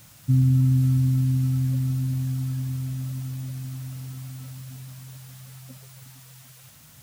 C minor. E (6th) string 8th fret, A (5th) string 6th fret. If any of these samples have any errors or faults, please tell me.